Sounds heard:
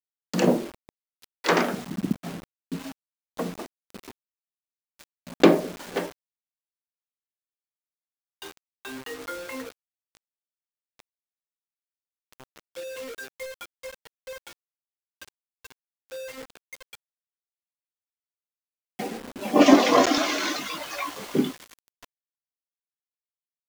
door open close, footsteps, phone ringing, toilet flushing